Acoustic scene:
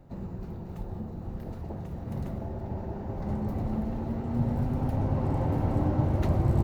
bus